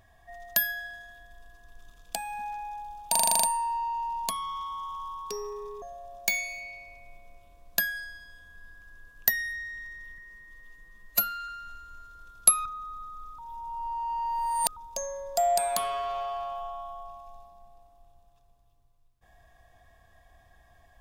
Just before I could make a proper recording this music box broke down. Now it plays in slow motion, resulting in a cinematic effect.